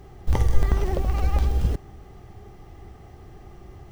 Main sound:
mosquito